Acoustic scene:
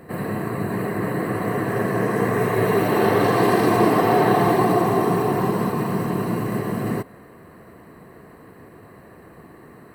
street